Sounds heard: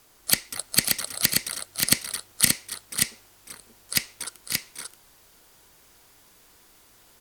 scissors, domestic sounds and home sounds